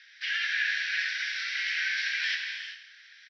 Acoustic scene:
cafe